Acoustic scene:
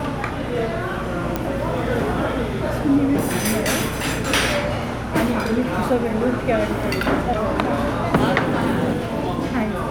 restaurant